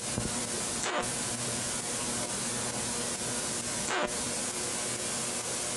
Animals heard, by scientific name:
Poecilimon luschani